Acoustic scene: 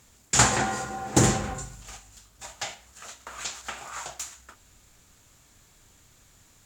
restroom